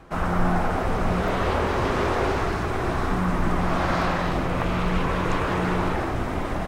ZOOM0002 Tr1
Stroll down the street
leaves, Stroll